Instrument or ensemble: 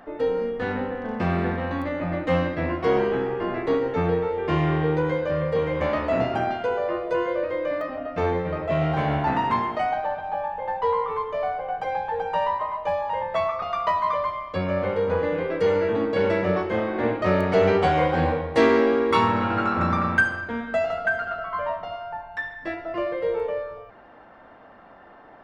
solo piano